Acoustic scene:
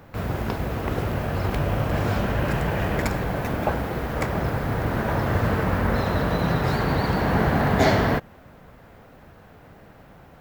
residential area